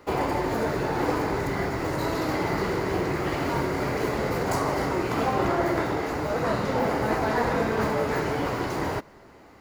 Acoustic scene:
subway station